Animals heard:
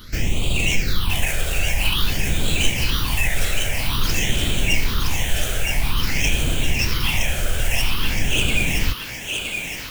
Ovenbird, Red-eyed Vireo, Winter Wren